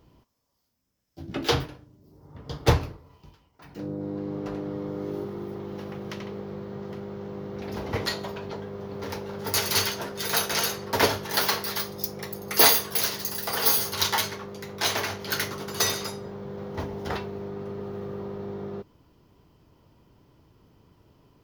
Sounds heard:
cutlery dishes, microwave